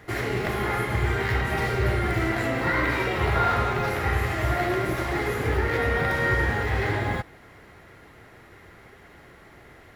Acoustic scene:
crowded indoor